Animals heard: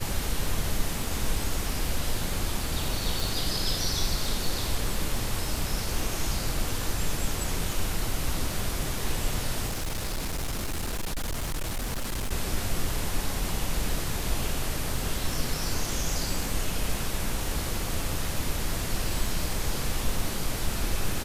Blackburnian Warbler, Northern Parula, Ovenbird